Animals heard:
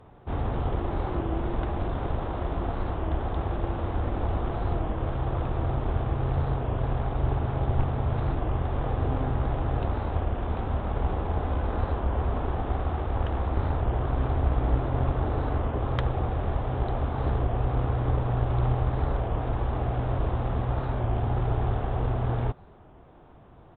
Black-capped Chickadee